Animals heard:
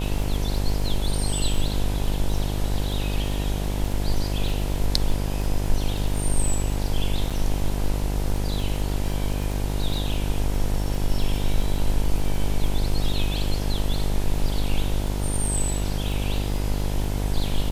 American Robin, Black-throated Green Warbler, Blue Jay, Common Yellowthroat, Eastern Wood pewee, Red-eyed Vireo